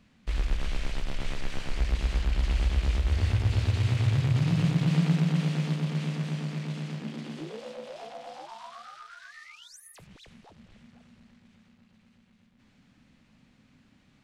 long sweep up fx 6
long sweep up fx usefull for film music or sound design. Made with the synth Massive, processed in ableton live.
Enjoy my little fellows
ambient, strange, sci-fi, tension, synth, pad, up, sfx, noise, uplifter, sound-design, effect, electronic, white, long, atmosphere, fx, sweep